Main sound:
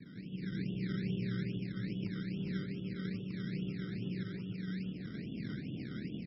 valve